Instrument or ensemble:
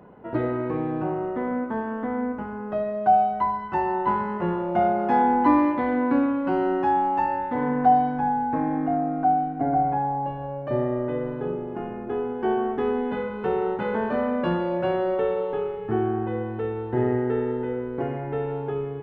solo piano